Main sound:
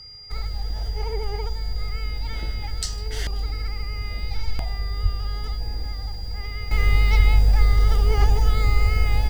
mosquito